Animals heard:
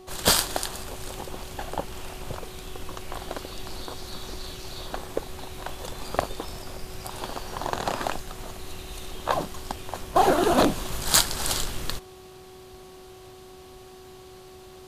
Ovenbird